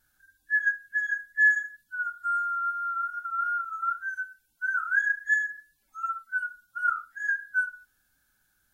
African Grey singing a melody
african, grey, melody